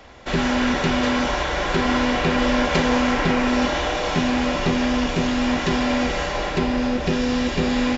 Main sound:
slide rail